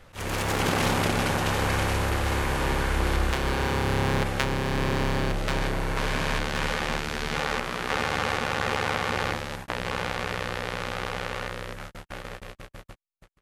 Sci-Fi - Effects - Interference, drone, noise 02
ambience, buzz, buzzing, charging, cinematic, circuits, drone, electricity, engine, field-recording, fuse, futuristic, hum, interface, interference, neon, noise, power, sci-fi, scifi, sfx, Sound-design, Sound-Effect, soundscape, space, spaceship, swoosh, transition, ui, whoosh